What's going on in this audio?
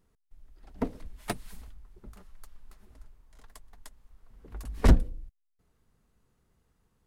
opening and closing car door